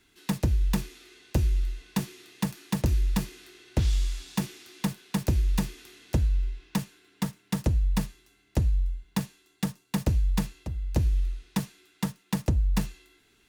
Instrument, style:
drum kit, rock